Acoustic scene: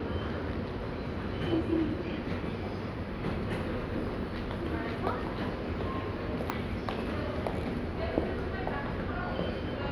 subway station